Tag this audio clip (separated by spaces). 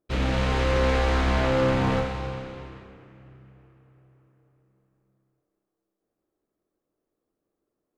orchestral arrival braaam scifi brass heroic movie battle tension inception cinematic hit suspense soundtrack hollywood rap mysterious trailer strings film epic fanfare dramatic